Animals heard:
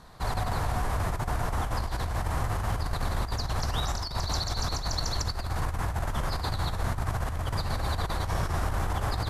American Goldfinch